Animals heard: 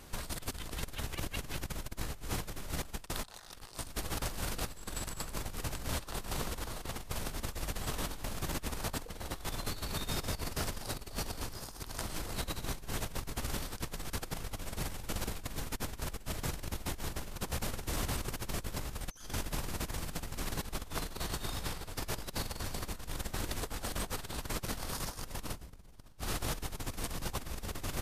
Golden-crowned Kinglet, Winter Wren